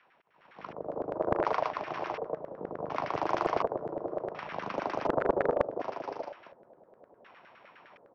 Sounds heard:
purr, cat, domestic animals and pets, animal